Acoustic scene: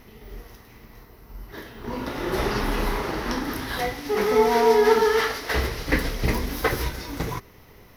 elevator